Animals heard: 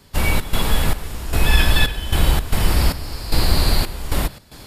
Blue Jay, Hermit Thrush, Pine Warbler